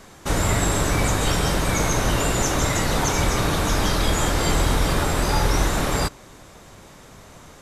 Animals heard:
Steely-vented Hummingbird, Yellow-backed Oriole